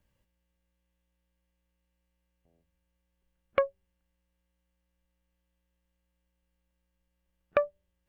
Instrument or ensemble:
electric guitar